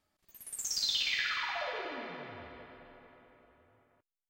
st-125bpm-f-Fx2-1
soundeffect, soundesign, synthes, synthesizer, effect, synth, fx, sci-fi, sweep